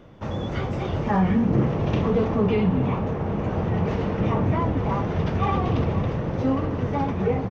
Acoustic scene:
bus